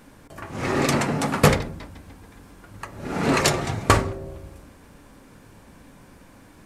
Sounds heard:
drawer open or close, domestic sounds and home sounds